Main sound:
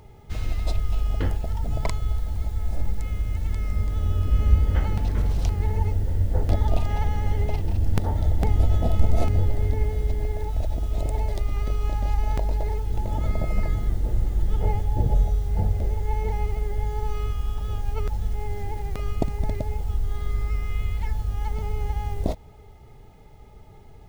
mosquito